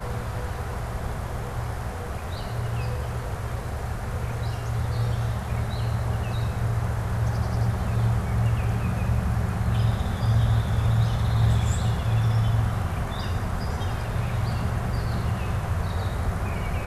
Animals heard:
Baltimore Oriole, Common Grackle, Hairy Woodpecker